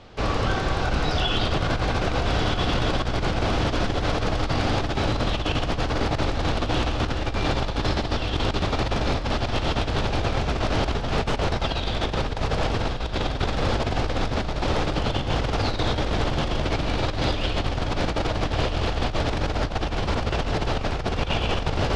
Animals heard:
Red-eyed Vireo, Red-winged Blackbird